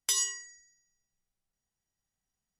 zilbel 6in chk3
After searching the vastness of the interweb for some 6 inch zilbel samples with no luck, I finally decided to record my own bell. Theres 3 versions of 4 single samples each, 4 chokes, 4 medium and 4 hard hits. These sound amazing in a mix and really add a lot of life to your drum tracks, they dont sound over compressed (theyre dry recordings) and they dont over power everything else, nice crisp and clear. Ding away my friends!